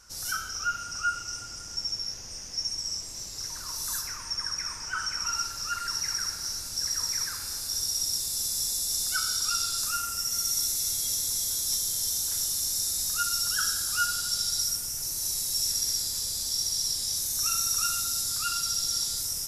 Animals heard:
Amazonian Grosbeak, Buff-breasted Wren, Thrush-like Wren, White-throated Toucan, unidentified bird